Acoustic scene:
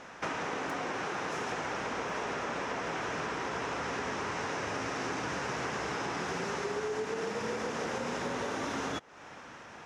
subway station